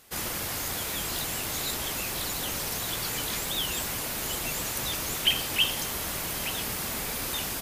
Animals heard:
Common Bulbul